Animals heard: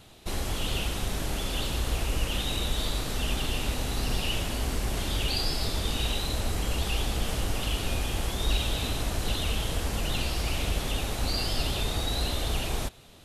Eastern Wood-Pewee, Red-eyed Vireo